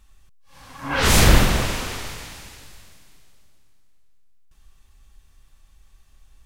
A very swift whoosh effect
swift, sfx, swoosh, fx, transition, whoosh